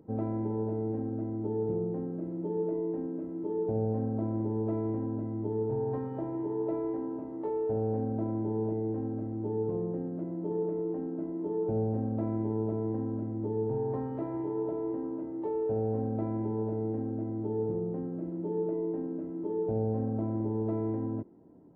Piano loops 026 octave down long loop 120 bpm
samples, simple, simplesamples, free, reverb, 120bpm, music, loop, 120, Piano, bpm